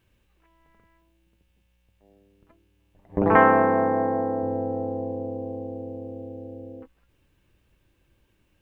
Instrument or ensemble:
electric guitar